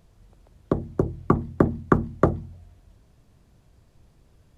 knocking on wood